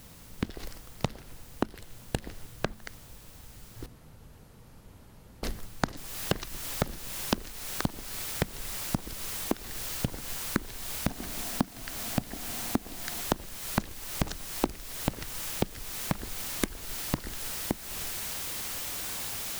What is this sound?
boot steps on concrete foley
foley recording of me stepping on a flat concrete surfaces at various paces.